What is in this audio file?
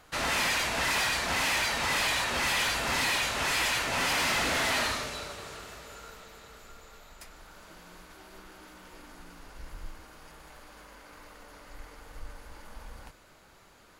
Train passing level crossing
Passage d'un TGV Inoui avec bruit des barrières automatiques. Amusez-vous à compter avec vos oreilles le nombre de wagons (ou voitures) de ce TGV.
Les commentaires sont aussi les bienvenus :-)
Passage of a TGV Inoui (high speed french train) with the noise of automatic barriers. Have fun counting with your ears the number of wagons on this TGV.
Want to support this sound project?
Many many thanks